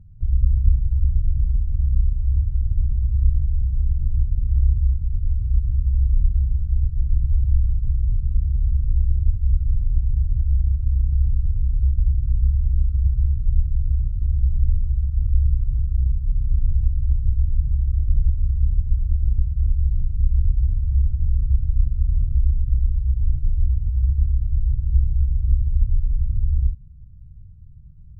Deep Space Ambiance
Alien, Ambiance, Deep, Electronic, Futuristic, Futuristic-Machines, Landing, Machines, Mechanical, Noise, Sci-fi, Space, Spacecraft, Spaceship, Take-off, UFO